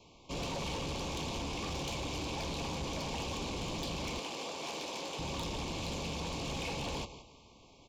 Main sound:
pump